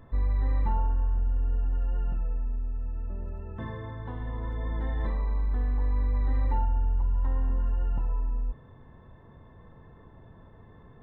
Loopy Sad 5
Needed a good sad track for my videos. I find sad a lot harder to compose than happy. Hopefully it fits, but if it doesn't work for me, maybe it will work for you!
piano, cinematic, organ, melancholic, looping, loop, sad, soundtrack, melodic, music, loops, musical